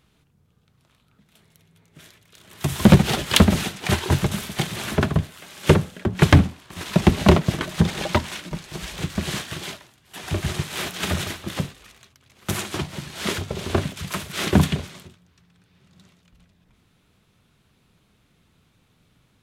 Revolving Trash
I make this soundtrack revolving my own trash can.
revolving, Trashcan